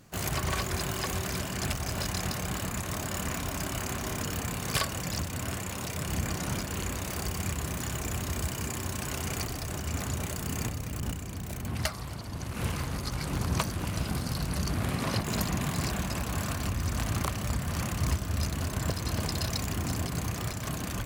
Bicycling Onboard Boardwalk
recorded on a Sony PCM D50
Bicycling, Boardwalk, Onboard